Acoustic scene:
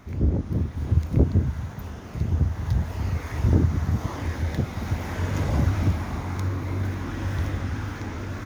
residential area